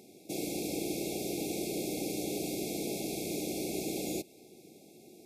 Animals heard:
Golden-crowned Kinglet